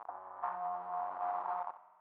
This is a sound of a laser gun over heating